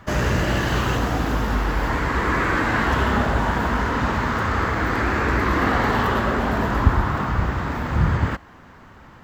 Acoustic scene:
street